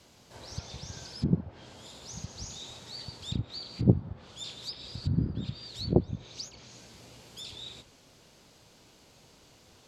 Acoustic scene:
park